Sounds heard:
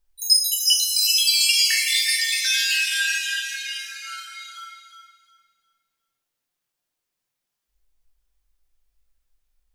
chime, bell